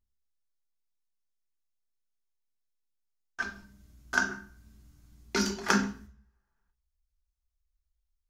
Cassette Noise When Got In
It's a sound of a casette when is getting in of a player.
Cassette, Effects, Fi, Filmaking, Lo, LOFI, Music, Old, Vintage